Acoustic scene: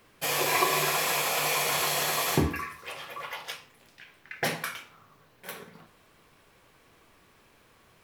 restroom